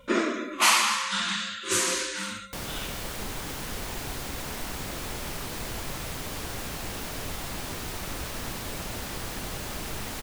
Clant-beat
Bonks, bashes and scrapes recorded in a hospital.
hit, hospital, percussion